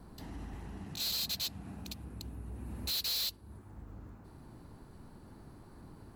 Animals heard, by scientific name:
Psaltoda plaga